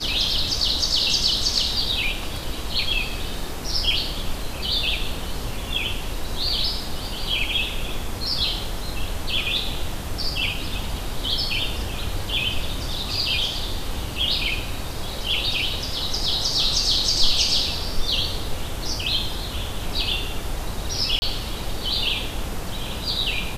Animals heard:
Black-throated Blue Warbler, Ovenbird, Red-eyed Vireo